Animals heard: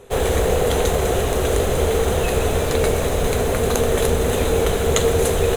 unidentified bird